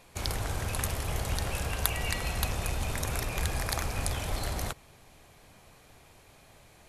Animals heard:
Blue Jay, Blue-headed Vireo, Great Crested Flycatcher